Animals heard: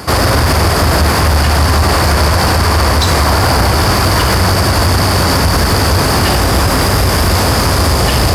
Common Grackle, Downy Woodpecker